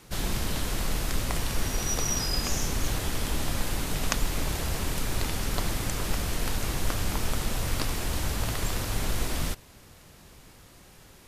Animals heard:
Black-throated Green Warbler, Ovenbird